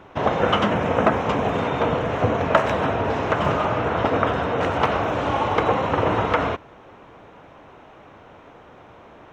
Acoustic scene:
subway station